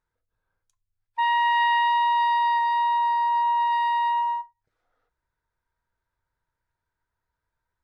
Sax Soprano - A#5
Part of the Good-sounds dataset of monophonic instrumental sounds.
instrument::sax_soprano
note::A#
octave::5
midi note::70
good-sounds-id::5598
neumann-U87, multisample, sax, soprano, single-note, good-sounds, Asharp5